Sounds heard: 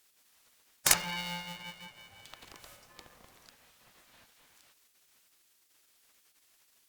chink and clink, human group actions, liquid, glass